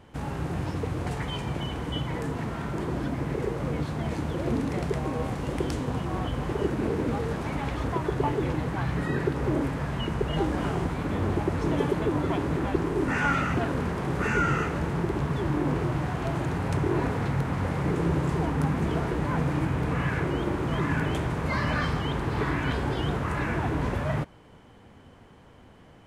Ambience recording in the Stadtpark in Vienna, Austria. There are a lot of pigeons around, some crows and ducks. People are walking and there is traffic near the park.
Recorded with the Zoom H4n.